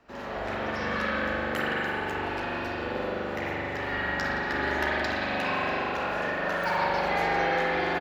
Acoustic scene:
crowded indoor